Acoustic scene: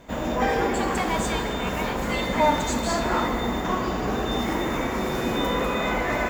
subway station